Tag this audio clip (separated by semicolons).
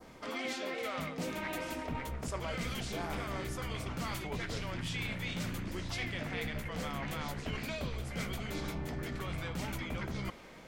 beats; hiphop; looppacks